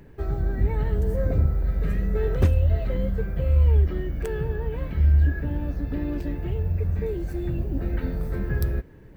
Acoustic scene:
car